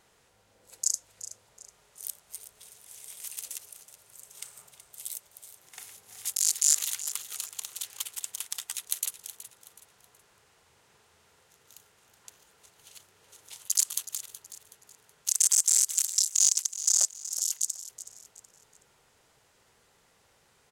Insect buzz scurry heast bug electrical distorted pbol 77mel 190906
Close up, cicada on the ground, scurrying around, intermittent loud buzzing. Homemade parabolic with EM172s.